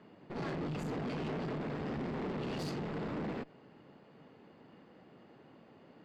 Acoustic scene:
subway